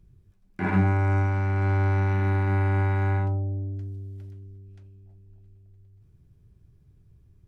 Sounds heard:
bowed string instrument, musical instrument, music